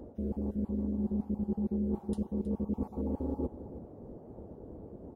Short burst of sound from rapid beats on 30-inch diameter Ziljian gong, struck with hard 3 1/2" diameter yarn-wrapped Ziljian mallet. Recorded with Zoom H4N located 8-feet directly in front of gong, 2-feet off floor.